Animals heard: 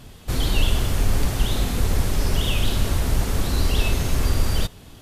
Black-throated Green Warbler, Red-eyed Vireo